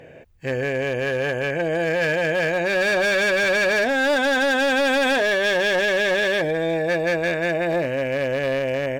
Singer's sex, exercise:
male, arpeggios